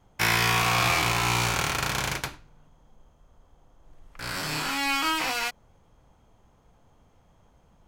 school bus truck ext back door open, close metal creak groan long
bus, ext, groan, creak, door, school, close, back, open, truck, long